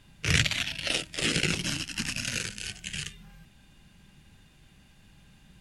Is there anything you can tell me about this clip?
Rasgando hoja
destruir, rasgar, romper